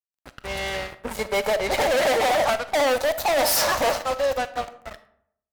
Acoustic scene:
car